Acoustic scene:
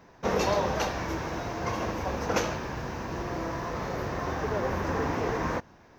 street